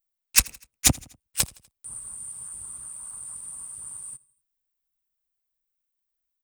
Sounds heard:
fire